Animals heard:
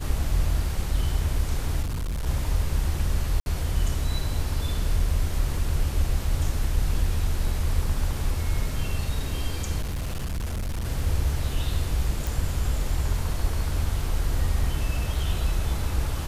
Black-and-white Warbler, Black-throated Green Warbler, Eastern Chipmunk, Hermit Thrush, Red-eyed Vireo